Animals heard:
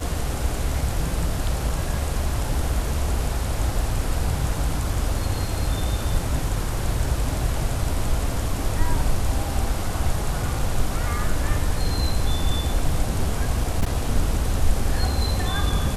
Black-capped Chickadee